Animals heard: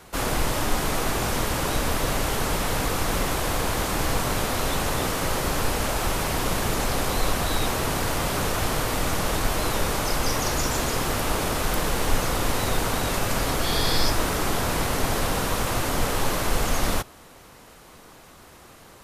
Mountain Chickadee, Warbling Vireo, Wilson's Warbler